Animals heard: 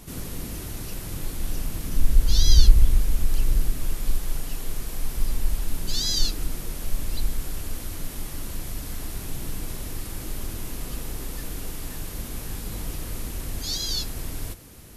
Hawaii Amakihi, House Finch